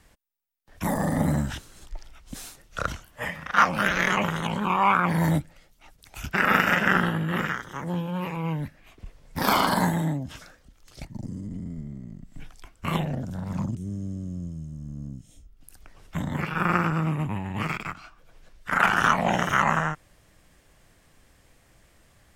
Solo Zombie 8
Single groaning zombie. Syncs at 08.24.14
undead, dead-season, voice, groan, monster, zombie, solo, horror